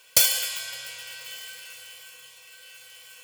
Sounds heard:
hi-hat, cymbal, percussion, musical instrument, music